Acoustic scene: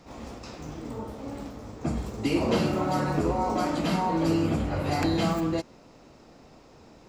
crowded indoor